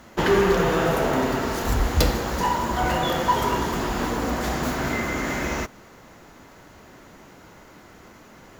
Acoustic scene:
subway station